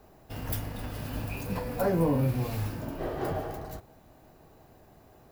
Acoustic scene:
elevator